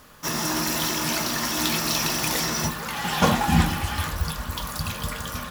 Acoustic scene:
restroom